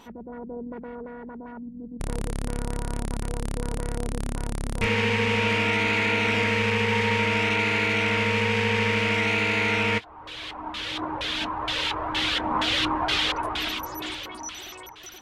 I made this with an old-fashioned sysntheseizer.